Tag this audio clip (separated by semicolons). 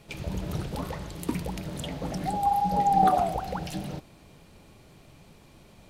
bats; owl; cave; cauldron